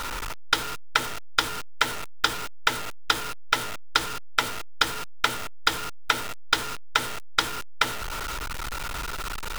Wittner 140 BPM
Wooden Wittner metronome at 140 BPM, approx 1 minute duration.
140-bpm, wittner-metronome